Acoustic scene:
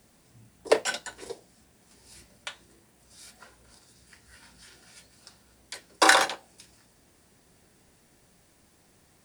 kitchen